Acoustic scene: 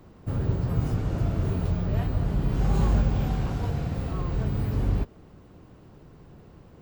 bus